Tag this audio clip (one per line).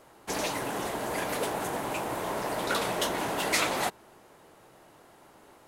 mar
ocean